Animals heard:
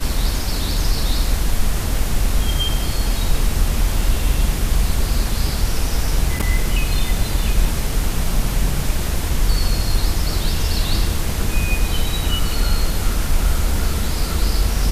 American Crow, Common Yellowthroat, Hermit Thrush, Northern Parula, Red-winged Blackbird